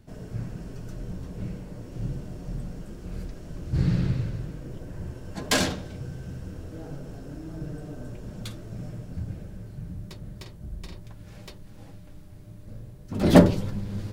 in an elevator with occasional neighbour neighbourhood noises and jabbering
elevator, neighbour, noises, neighbourhood, jabbering